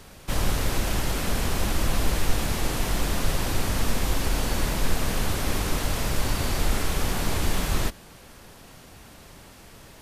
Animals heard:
Black-throated Green Warbler